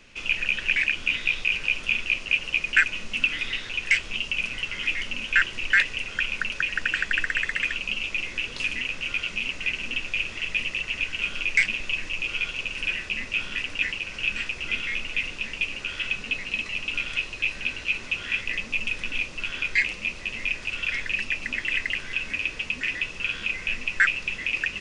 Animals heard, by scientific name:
Boana bischoffi, Leptodactylus latrans, Scinax perereca, Sphaenorhynchus surdus